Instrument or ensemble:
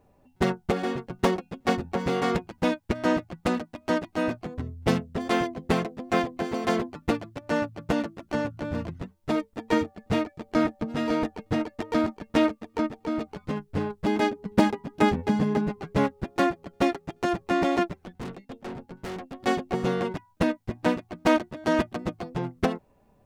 acoustic guitar